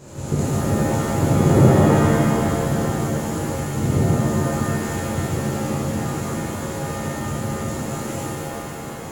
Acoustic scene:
park